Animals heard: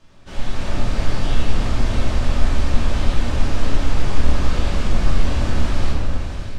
Red-eyed Vireo